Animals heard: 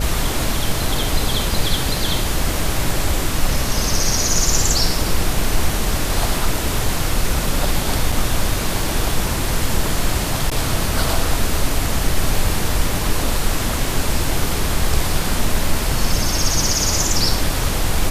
Northern Parula, Ovenbird